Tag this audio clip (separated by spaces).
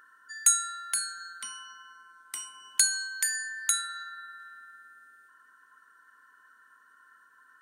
bell big-ben chimes church-bell london phone ringtone telephone